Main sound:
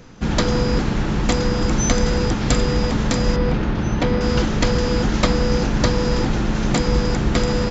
slide rail